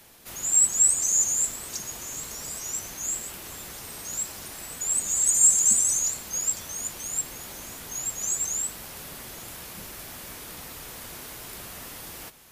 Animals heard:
Red-cheeked Cordonbleu